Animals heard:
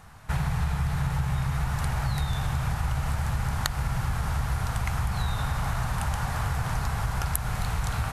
Red-winged Blackbird